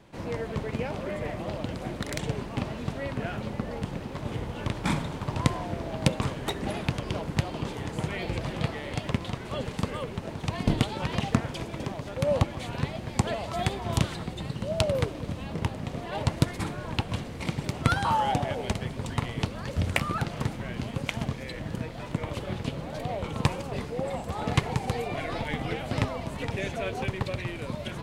basketball crowd
busy basketball court